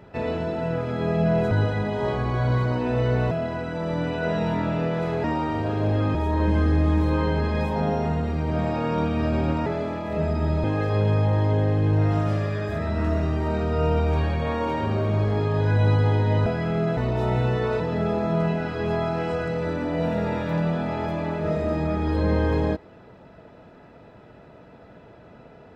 Some organ music